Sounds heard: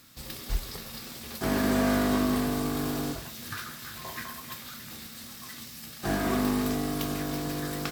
coffee machine